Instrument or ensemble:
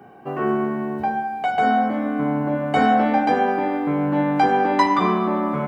solo piano